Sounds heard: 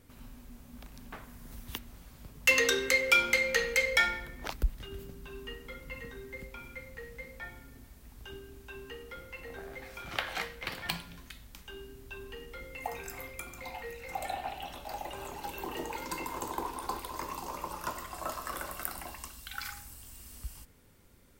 phone ringing, running water